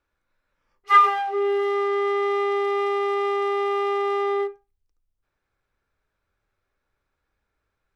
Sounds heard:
wind instrument and woodwind instrument, musical instrument, music